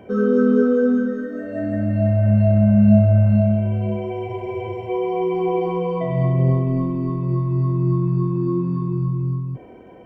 synthetic sound that is somewhat tuneful
melodic, synth